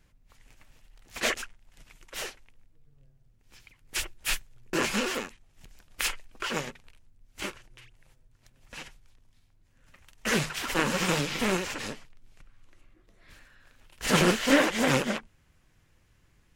Female nose blow
A woman blow her nose.Una mujer se suena la nariz.
Blow, Cartoon, Comedy, Comical, Female, Human, Nose, Woman